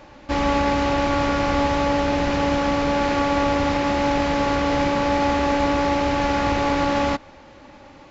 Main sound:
fan